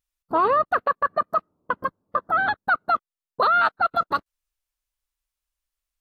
chicken sound - clucking
imitation of chicken clucking